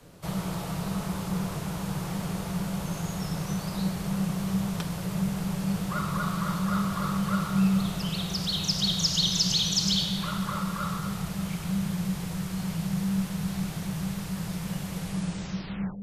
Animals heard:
American Crow, Brown Creeper, Ovenbird